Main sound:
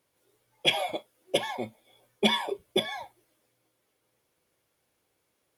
cough